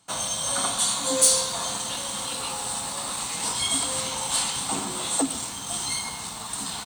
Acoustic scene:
cafe